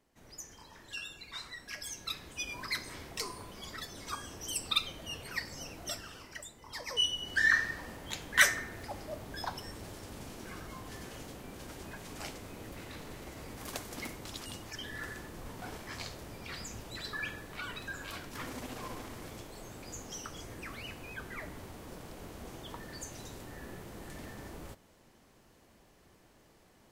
Tui birds singing close distant bush NewZealand
New Zealand Tui birds singing in the bush. One Tui is singing close by. It jumps to different branches several times, characteristically flapping its wings. Other birds, mainly Tuis, continuously singing in the distance. Slight wind in the background.
Recorded at Goldies Bush, New Zealand, in October on a sunny day.